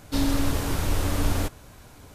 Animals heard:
Ovenbird